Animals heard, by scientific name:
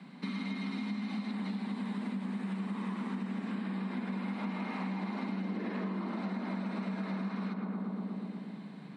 Psaltoda harrisii